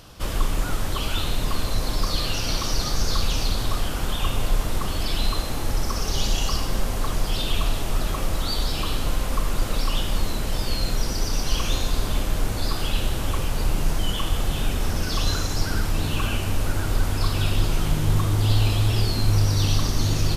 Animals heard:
Black-throated Blue Warbler, Northern Parula, Ovenbird, Red-eyed Vireo, Unknown Mammal